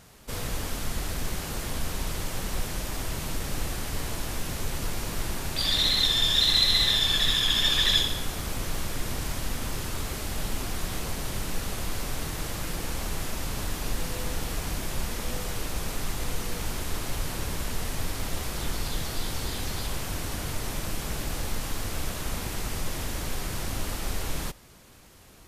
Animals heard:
Hairy Woodpecker, Ovenbird